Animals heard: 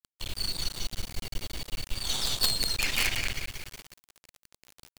Apapane, Iiwi, Omao, Warbling White-eye